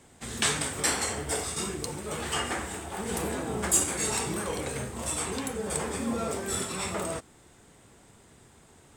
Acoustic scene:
restaurant